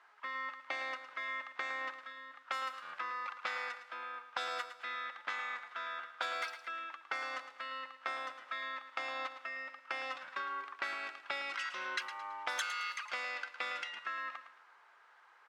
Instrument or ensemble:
acoustic guitar